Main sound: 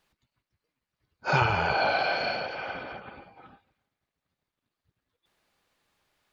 sigh